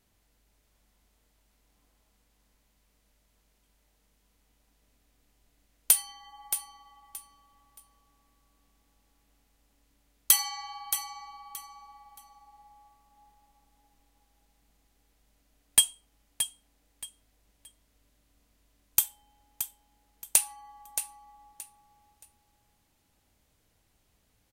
MR Glass and Fingers
Several plings on a glass with the finger and with a spoon, filled with water on different levels.
Nice for percussions.
hit, water, glass, finger